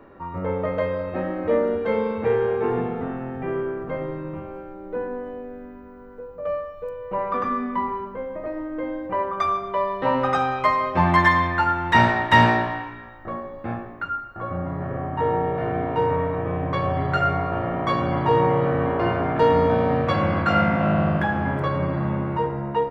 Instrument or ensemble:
solo piano